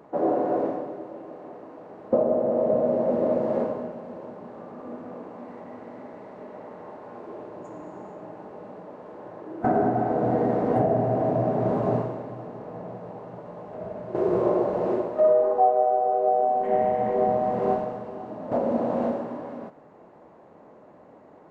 Spooky Ambient
A one minute sample that can be used as an ambient backround sound. A lot of hits, noise and a some other sounds.
I made this sample in Fl Studio 12.
Was recorded with "HD webcam C310".